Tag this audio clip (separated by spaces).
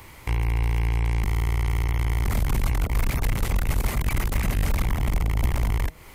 abstract angry bitcrush broken crunchy crushed destruction digital distorted effect electronic extreme glitch harsh hiss intense noise noisy sound-design squinched strange synth synthesized